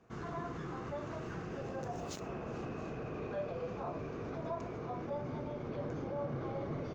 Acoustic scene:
subway